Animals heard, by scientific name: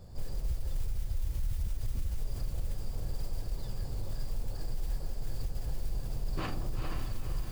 Neocurtilla hexadactyla